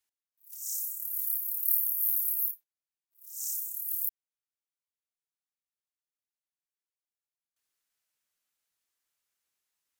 a different kind of alien communication